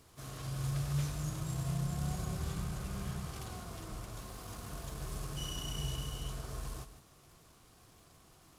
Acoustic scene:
bus